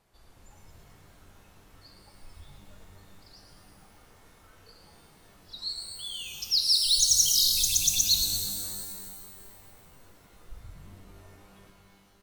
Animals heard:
Dusky Flycatcher, Fox Sparrow